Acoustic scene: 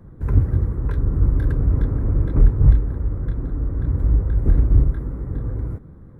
car